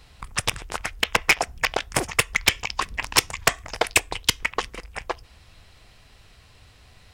slime noise 6 1
Slime noises done by J. Tapia E. Cortes
GARCIA, Mus-152, SAC, goo, live-recording, putty, slime